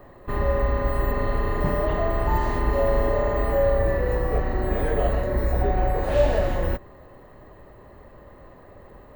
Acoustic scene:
bus